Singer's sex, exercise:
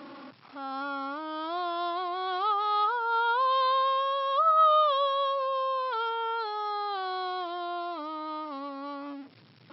female, scales